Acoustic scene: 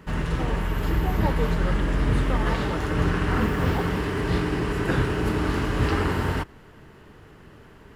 residential area